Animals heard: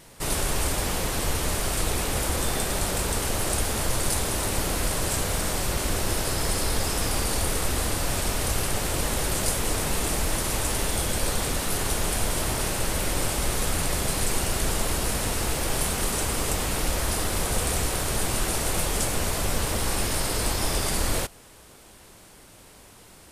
Orange-crowned Warbler